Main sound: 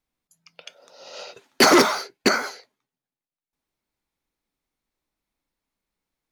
cough